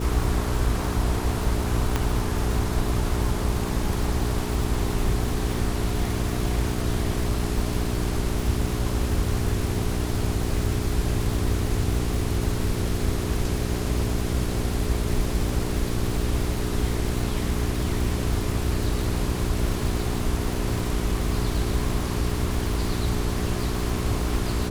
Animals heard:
American Goldfinch